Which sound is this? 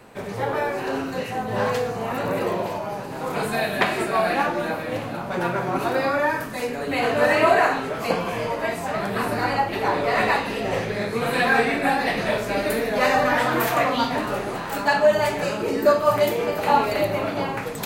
people having their beers in a pub, glasses, ice cubes, music in background. Edirol R09 internal mics